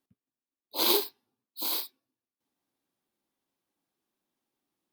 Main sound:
sniff